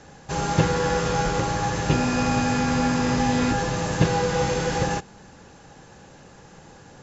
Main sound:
slide rail